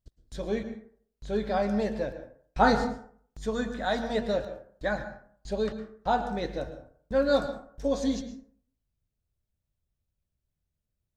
Heinz, whoever he is, does his best to assist mounting something we don't see. But he lost control and everything colapps. The man who he helped goes mad and name poor Heinz all sorts.
smash, crash, bad, accident, swear, luck, angry